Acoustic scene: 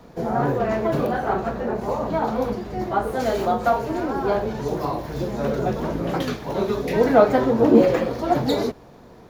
crowded indoor